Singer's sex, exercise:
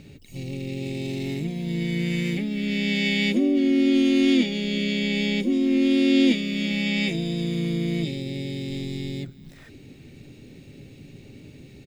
male, arpeggios